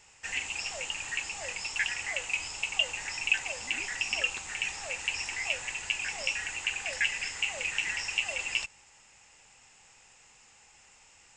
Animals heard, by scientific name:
Leptodactylus latrans, Physalaemus cuvieri